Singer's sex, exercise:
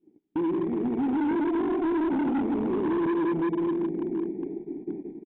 male, scales